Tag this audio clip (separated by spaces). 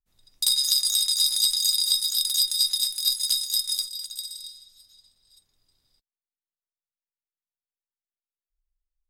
bb bell glass jingle